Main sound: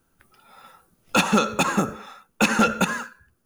cough